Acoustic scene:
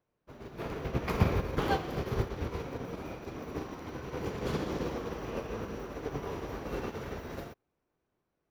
subway station